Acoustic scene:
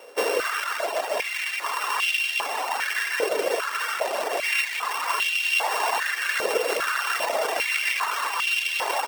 street